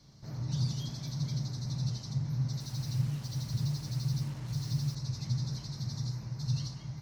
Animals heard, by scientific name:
Gymnotympana varicolor